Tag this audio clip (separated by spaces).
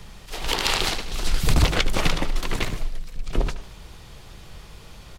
falling air impact paper tossed page rustling shuffling into papers pages